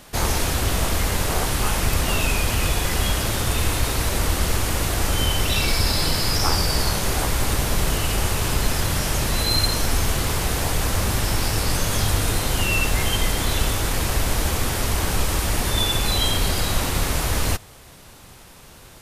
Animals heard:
Common Raven, Hermit Thrush, Orange-crowned Warbler